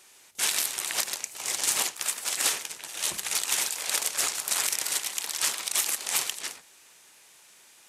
A sound effect of a plastic bags rustling
bag, bags, plastic, rustle, rustling, shopping